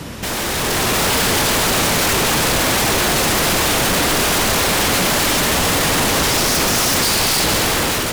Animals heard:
Black-throated Green Warbler